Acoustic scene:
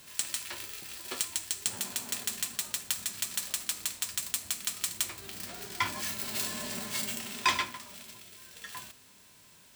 kitchen